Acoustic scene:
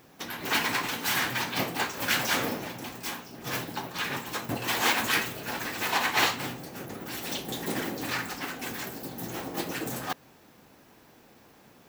kitchen